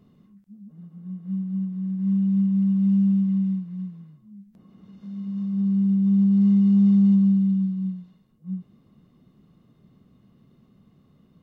Pop Bottle Whistles 1
Blowing on a plastic bottle.
blow, bottle, plastic, pop, soda, toot, whistle